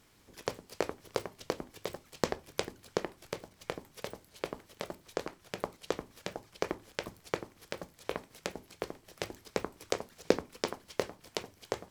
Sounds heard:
run